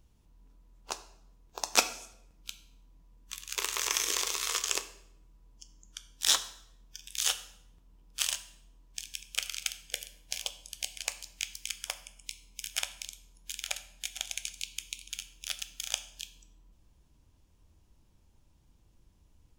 A velcro wallet ripping and rubbing on itself
click, effect, foley, fx, interaction, object, rip, sfx, sound, sound-effect, soundeffect, velcro